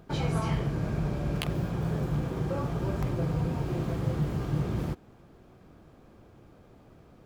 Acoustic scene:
subway